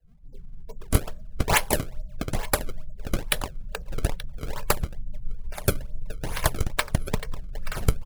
tafelvoetbal cijfers
football-game, home, house-recording, indoor, room